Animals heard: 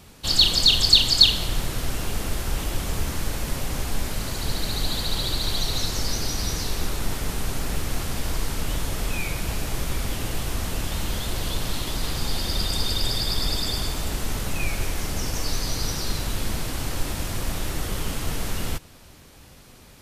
Chestnut-sided Warbler, Ovenbird, Pine Warbler, Tufted Titmouse